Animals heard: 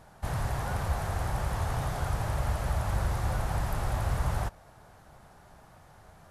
American Crow